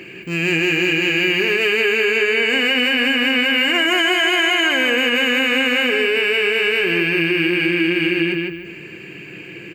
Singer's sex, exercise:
male, arpeggios